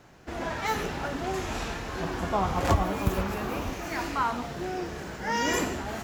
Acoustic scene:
crowded indoor